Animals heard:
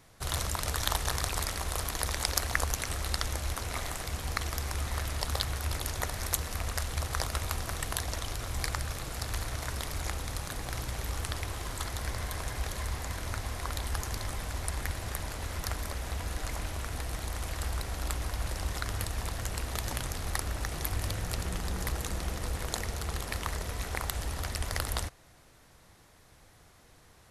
Pileated Woodpecker